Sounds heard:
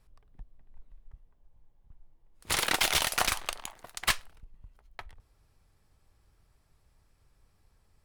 crushing